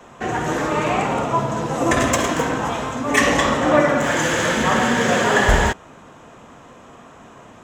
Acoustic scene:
cafe